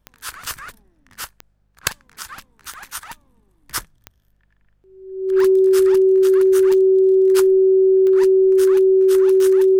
eloprogo-handtorchrhythm
one of the squeeze-powered batteeryless torches they used at eloprogo.
buzz, click, torch